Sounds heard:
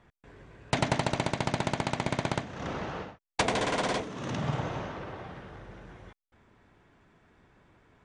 gunshot and gunfire, explosion